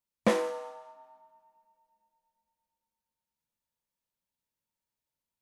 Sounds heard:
snare drum, drum, percussion, musical instrument, music